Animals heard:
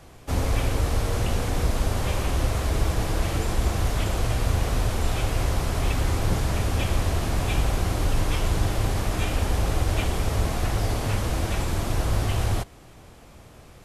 Common Grackle